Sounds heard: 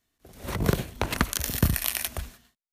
tearing